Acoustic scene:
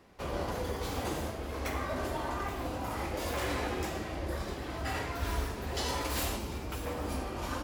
restaurant